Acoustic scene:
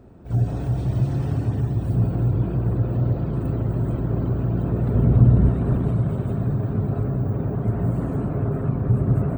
car